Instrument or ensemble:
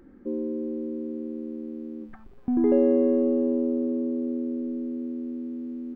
electric guitar